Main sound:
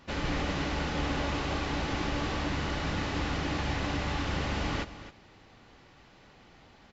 fan